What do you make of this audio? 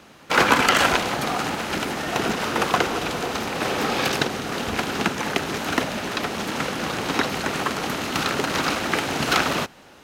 ice seekonk river
Ice floe breaking as it hits the shore of the Seekonk River in Providence, Rhode Island, USA. This recording contains three takes, from different positions. Recorded with a Sony PCM-D50. 120-degree mic pattern (wide stereo image). Some editing and compression/limiting has been applied.